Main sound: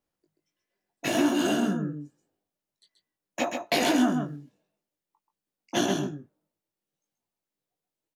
throat clearing